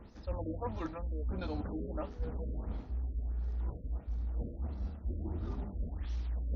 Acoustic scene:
car